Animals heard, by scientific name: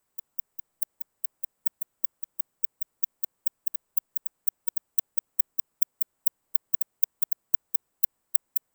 Barbitistes fischeri